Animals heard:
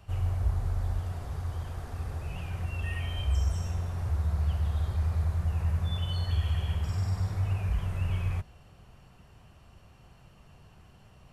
American Robin, Wood Thrush